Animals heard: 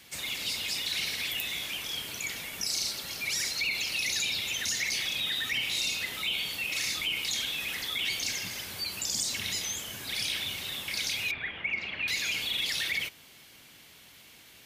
White-browed Robin-Chat